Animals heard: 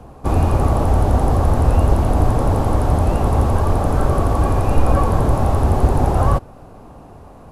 Canada Goose